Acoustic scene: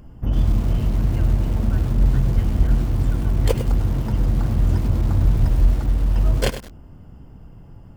car